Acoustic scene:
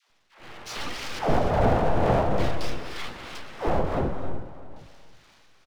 bus